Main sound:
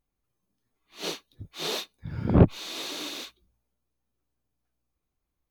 sniff